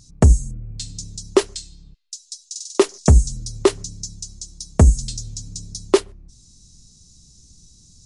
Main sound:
drums